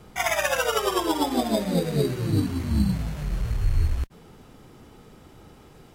Manipulated Organ
created using an emx-1